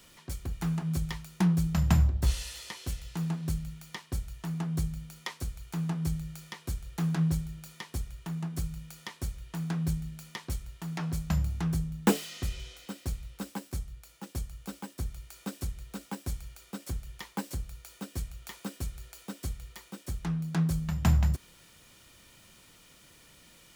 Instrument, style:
drum kit, afrobeat